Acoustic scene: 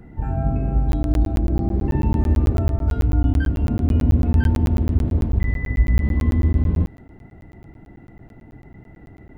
car